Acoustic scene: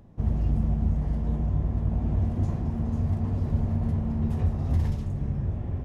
bus